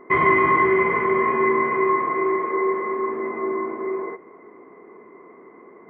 Horror tone
Processed singing bowl recording.
Edited in Cubase 6.5.
creepy, demon, drama, eerie, evil, fear, fearful, Halloween, horror, nightmare, scary, sinister, spooky